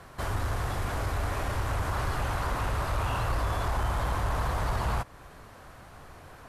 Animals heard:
American Goldfinch, Black-capped Chickadee, Great Crested Flycatcher